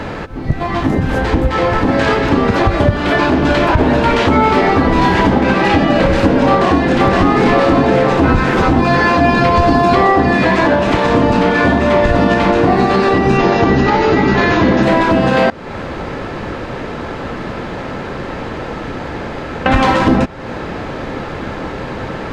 london-tunnel-by-festival-hall-south-bank
A short clip of three buskers playing a Christmas carol. Accordian, drum and, later, trumpet. In a tunnel under a bridge on the South Bank in London between Festival Hall and Tate Modern. Zoom H2, built in mikes.